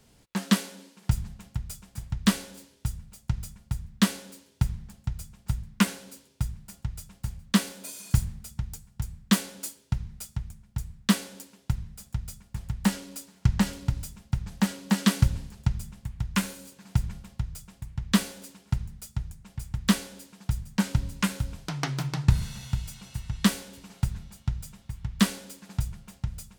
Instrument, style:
drum kit, rock